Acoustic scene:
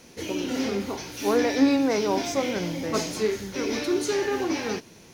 restaurant